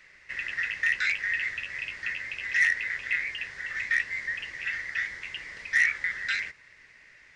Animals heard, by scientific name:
Boana bischoffi, Sphaenorhynchus surdus